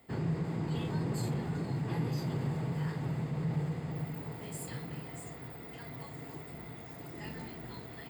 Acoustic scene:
subway